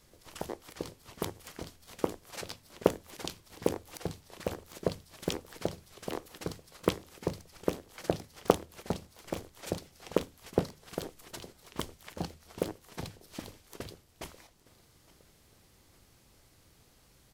carpet 08c womanshoes run
Running on carpet: woman's shoes. Recorded with a ZOOM H2 in a basement of a house, normalized with Audacity.